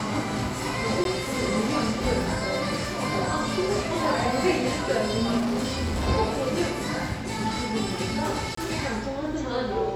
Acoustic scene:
cafe